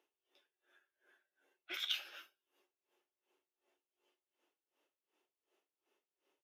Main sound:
sneeze